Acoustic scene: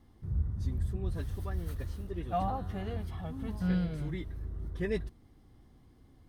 car